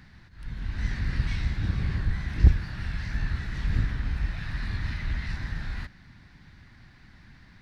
seagulls lake wind
lake, seagulls, wind